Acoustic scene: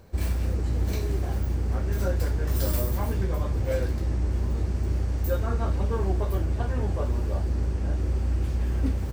bus